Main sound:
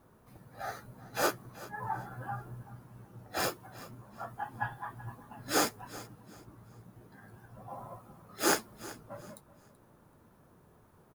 sniff